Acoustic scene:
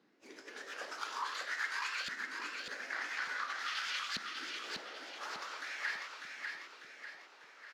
restroom